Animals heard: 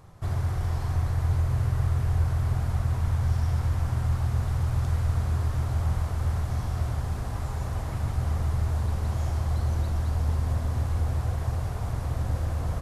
American Goldfinch